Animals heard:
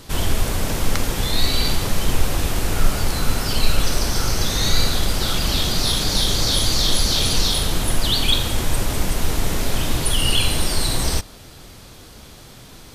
American Crow, Black-throated Blue Warbler, Eastern Chipmunk, Golden-crowned Kinglet, Hermit Thrush, Ovenbird, Red-eyed Vireo